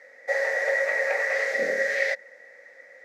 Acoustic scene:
restroom